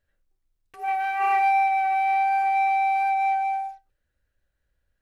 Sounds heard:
wind instrument and woodwind instrument, musical instrument, music